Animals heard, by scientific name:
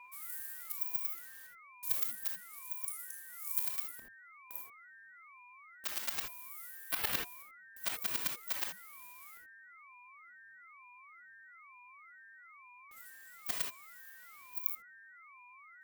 Tessellana tessellata